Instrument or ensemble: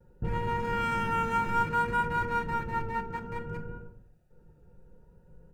contrabass